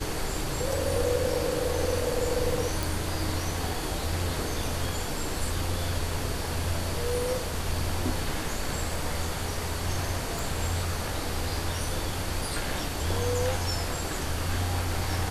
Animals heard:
Red-headed Barbet, White-tipped Dove